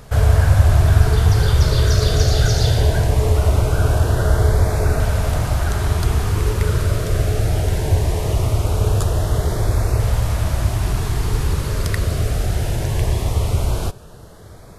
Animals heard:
American Crow, Ovenbird